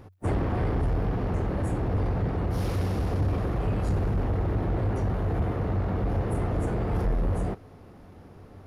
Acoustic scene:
subway